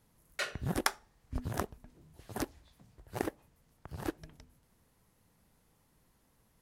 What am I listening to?
Here are the sounds recorded from various objects.
france, glue, lapoterie, mysounds, rennes